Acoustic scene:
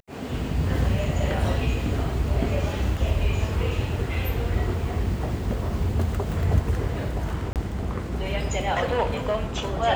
subway station